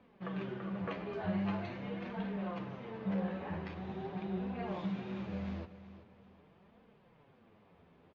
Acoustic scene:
restaurant